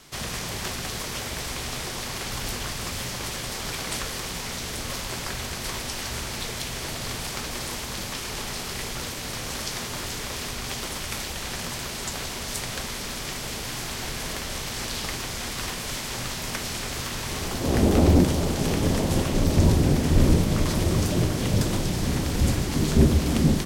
Summer storm montage. Rain and thunder. Midwest, USA. Zoom H4n, Rycote Windjammer